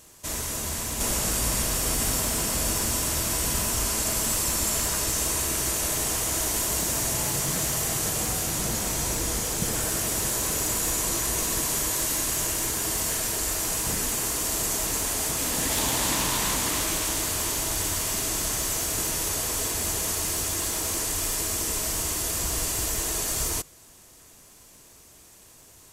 Liquid Nitrogen
I was walking down a street and there was a man at the back of a van, doing what appears to be the refilling of nitrogen tanks. No idea which of the stores in the street it was for.
Recorded with Zoom H2. Edited with Audacity.
noisy, psh, pshh, flow, nitrogen, cooling, pressure, cold, noise, gas, chemical, poison, shhh, liquid, pssh, air, chemistry, coolant